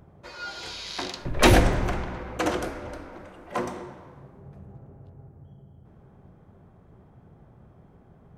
Porte cachot+prison
Here is a jail (vintage) soundscap that i made for a puppet show....sounds are recording with a yham C24 & a SP B01 ....layered and edited in ableton live